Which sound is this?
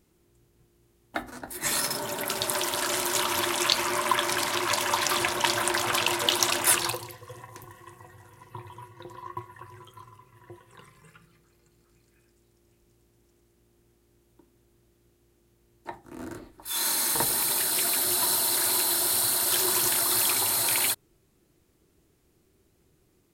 Porcelain bathroom sink running, washing hands, then draining 2x